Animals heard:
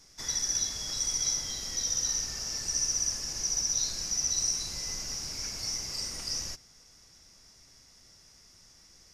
Amazonian Barred-Woodcreeper, Amazonian Grosbeak, Black-faced Antthrush, Elegant Woodcreeper, Little Tinamou, Thrush-like Wren